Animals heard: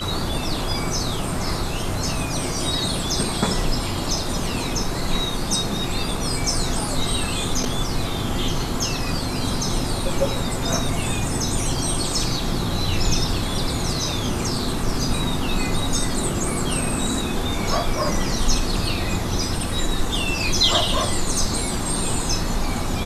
Golden-faced Tyrannulet